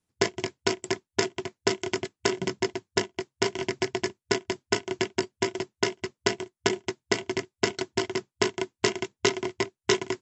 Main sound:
drip